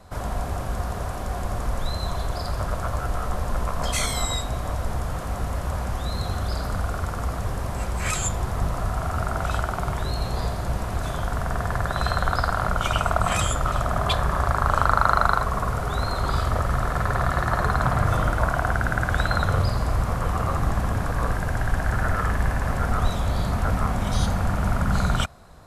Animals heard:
Common Grackle, Eastern Phoebe, unidentified bird